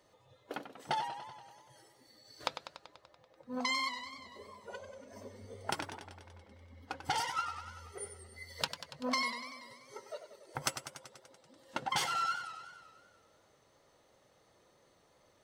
light screech
The sound of a mailbox making a screeching noise